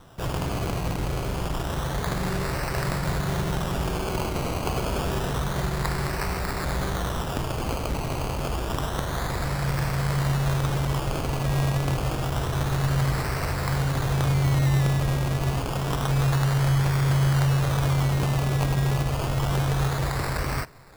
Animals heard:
Ovenbird